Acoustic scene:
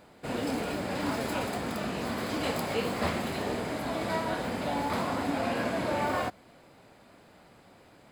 crowded indoor